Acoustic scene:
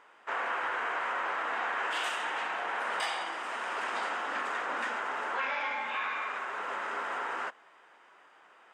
elevator